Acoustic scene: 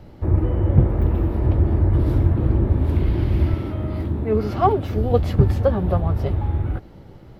car